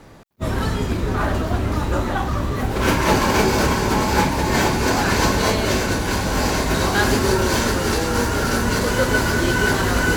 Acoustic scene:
cafe